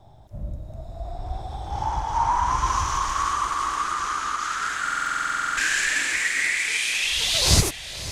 Woosh2 Up 4b 135bpm
Upward woosh
4 bars @ 135bpm
beatbox, creative, loop, dare-19